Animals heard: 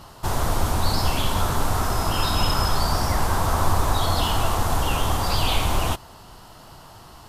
Black-throated Green Warbler, Red-eyed Vireo